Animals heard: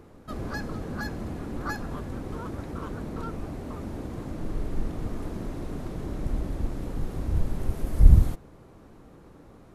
Canada Goose